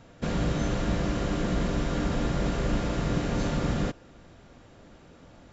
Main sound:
valve